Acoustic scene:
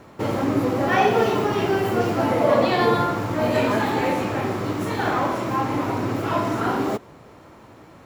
crowded indoor